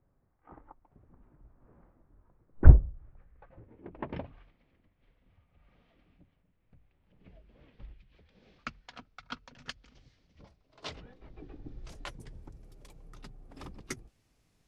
LR FRONT INT CAR DOOR SHUT MVT cricket eve
This is entering a car and car start from the perspective of the interior of a car with the doors and windows shut. This was recorded with an H2 in 4 channel mode. This is the front pair. quiet evening ambience low level.